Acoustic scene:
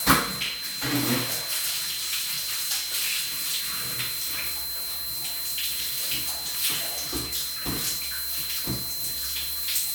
restroom